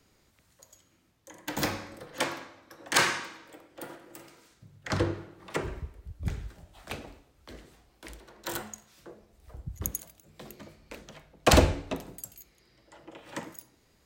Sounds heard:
door open close, footsteps, keychain